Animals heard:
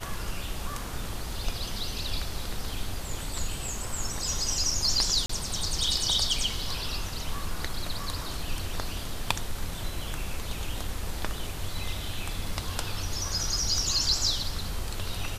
American Crow, Black-and-white Warbler, Black-throated Green Warbler, Chestnut-sided Warbler, Mourning Warbler, Red-eyed Vireo, Tennessee Warbler, Yellow-rumped Warbler